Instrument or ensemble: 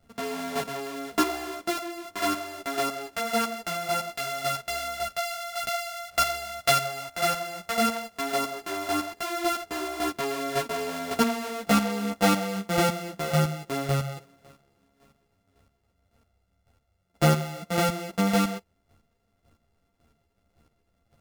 electric guitar